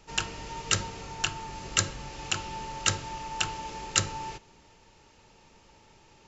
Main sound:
valve